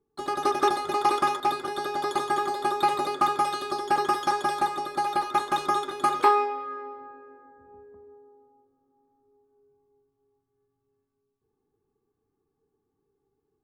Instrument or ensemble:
dan tranh